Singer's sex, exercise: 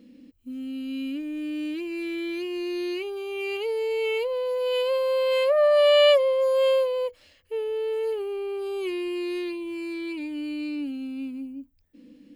female, scales